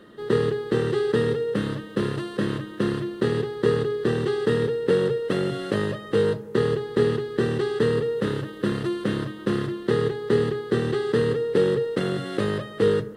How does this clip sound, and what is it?
A music loop in the settings of a keyboard.
music, loop, electronic